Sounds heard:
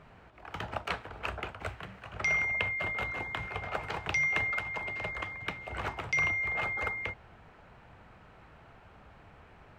keyboard typing, phone ringing